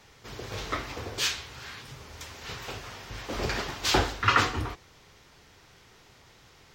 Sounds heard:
footsteps